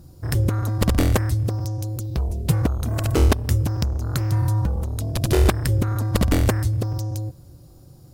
lo-fi idm 5 glitch
beat distrutti e riassemblati , degradazioni lo-fi - destroyed and reassembled beats, lo-fi degradations
hop, g2, clavia, idm